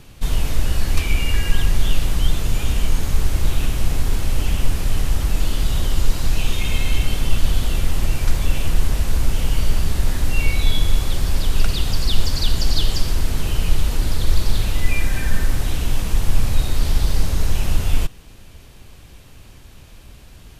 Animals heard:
Black-throated Blue Warbler, Ovenbird, Red-eyed Vireo, Scarlet Tanager, Veery, Wood Thrush